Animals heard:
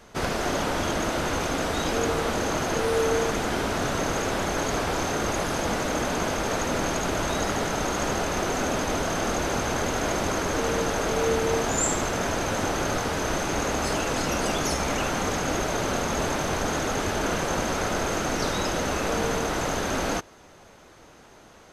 Buff-throated Saltator